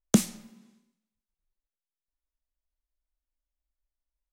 Snare Of God Drier 008
realistic, drum, set, pack, drumset, snare, kit